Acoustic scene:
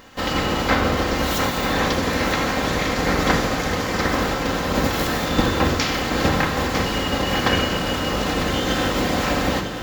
subway station